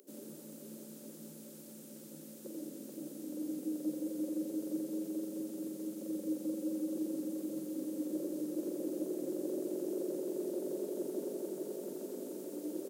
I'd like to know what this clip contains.
No Longer
Here is a creepy graveyard-like atmosphere sound for any kind of horror videogame. It goes well with crow sounds.
Amb, Ambiance, Ambience, Atmosphere, Creepy, Ghost, Horror, Scary